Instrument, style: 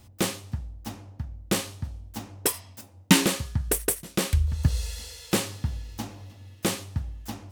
drum kit, rock